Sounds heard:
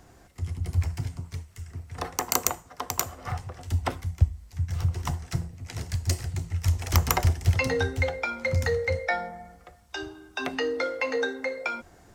keyboard typing, phone ringing